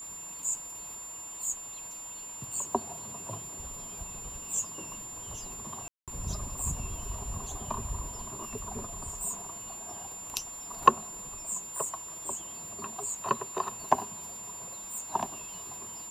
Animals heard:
Kikuyu White-eye, White-eyed Slaty-Flycatcher